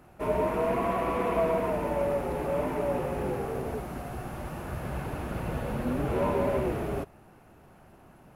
Mono recording of howling wind heard from indoors.
ambiance, ambient, haunting, howling, inside, wind